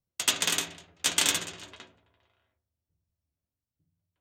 throwing pebbles onto metal06
Contact mic on a large metal storage box. Dropping handfuls of pebbles onto the box.